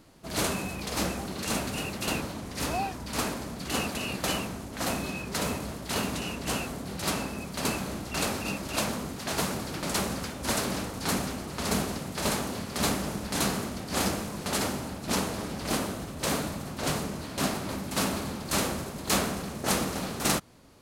Protests in Chile 2019. Protesters hitting great wall during demonstrations in Chile. year 2019